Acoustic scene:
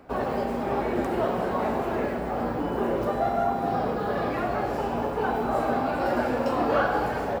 cafe